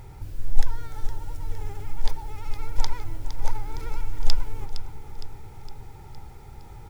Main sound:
mosquito